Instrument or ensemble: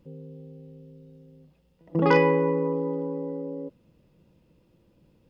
electric guitar